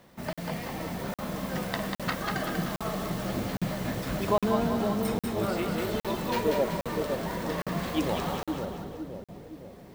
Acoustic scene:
restaurant